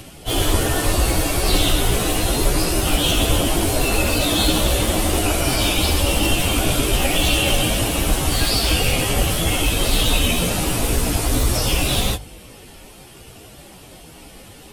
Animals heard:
Red-eyed Vireo, Wood Thrush